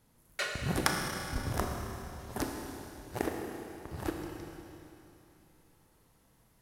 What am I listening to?
Here are the sounds recorded from various objects.
france, glue, lapoterie, mysounds, rennes